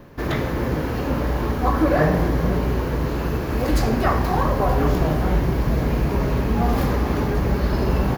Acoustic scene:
subway station